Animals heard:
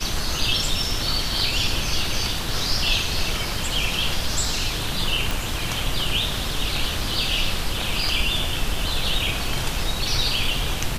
Indigo Bunting, Ovenbird, Red-eyed Vireo